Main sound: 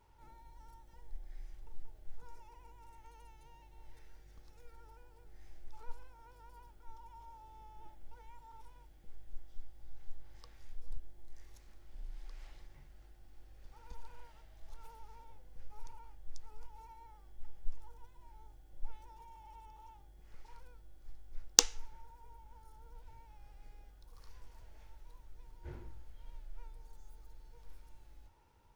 mosquito